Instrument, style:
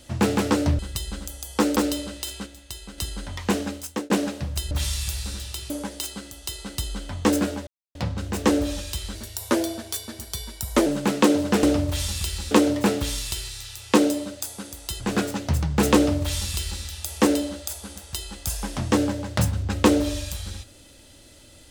drum kit, afrocuban